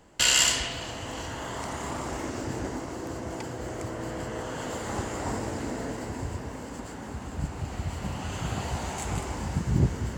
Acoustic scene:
street